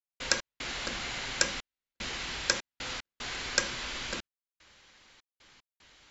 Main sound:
valve